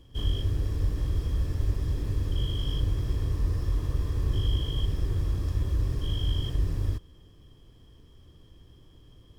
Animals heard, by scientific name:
Oecanthus pellucens